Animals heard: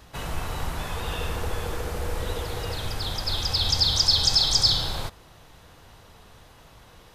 Blue Jay, Ovenbird, Red-eyed Vireo